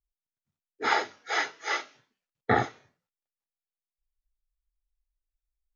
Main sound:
sniff